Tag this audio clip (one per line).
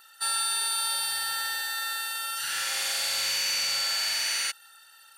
unpleasant
high
horror
sharp
nasty
tone
eerie
creepy